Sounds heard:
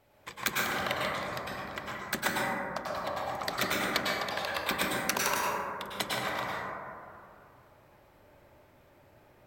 computer keyboard, typing, domestic sounds and home sounds